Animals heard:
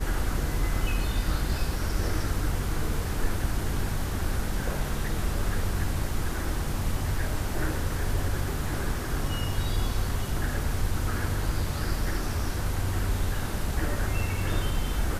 Hermit Thrush, Northern Parula